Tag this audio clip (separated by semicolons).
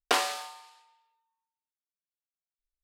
velocity; 1-shot; multisample; drum; snare